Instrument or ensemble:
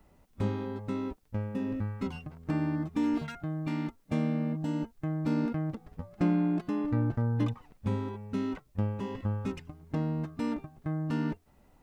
acoustic guitar